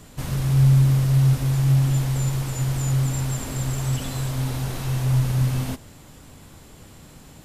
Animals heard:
Golden-crowned Kinglet, Mountain Chickadee, Red-breasted Nuthatch, Western Tanager